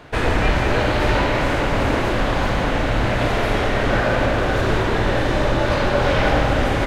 Mall, Quiet Echoes
Muffled sounds of movement and chatter echo back into a far corner of a large shopping center.